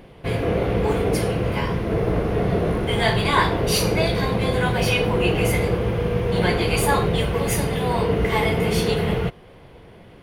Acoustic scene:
subway